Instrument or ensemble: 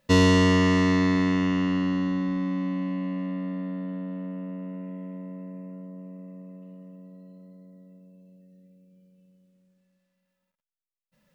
harpsichord